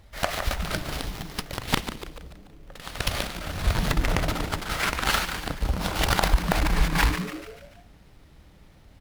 PAPER SHUFFLING SCROLL UNROLLING
Unrolling a scroll
paper, scroll, shuffle, unrolling